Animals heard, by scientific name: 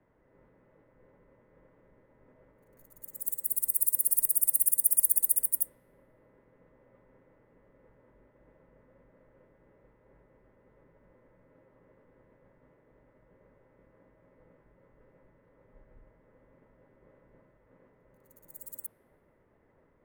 Pholidoptera littoralis